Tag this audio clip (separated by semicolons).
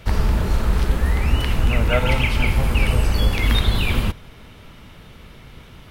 ambience; announcement; atmosphere; binaural; confinement; ConfinementSoundscape; corona; covid19; empty-spaces; field-recording; loudspeaker; metro; paris; station; subway